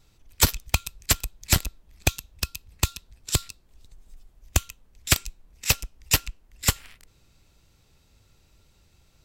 lighter multiple tries
Multiple tries of classic clipper lighter
cigarette, clipper, flame, lighter, spark